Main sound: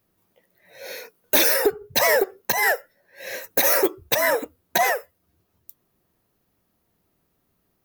cough